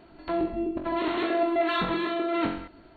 Mechanical Sequence 004
This time the input from the cheap webmic is put through a gate and then reverb before being fed into SlickSlack (a different audio triggered synth by RunBeerRun), and then subject to Live's own bit and samplerate reduction effect and from there fed to DtBlkFx and delay.
At this point the signal is split and is sent both to the sound output and also fed back onto SLickSlack.
Ringing, pinging, spectraly modified pingpong sounds result... Sometimes little mellodies.
This one is quite nice because it does not just sound metallic, but also there is a clear overdrive effect on this sound.
RunBeerRun, feedback-loop, Ableton-Live, SlickSlack, audio-triggered-synth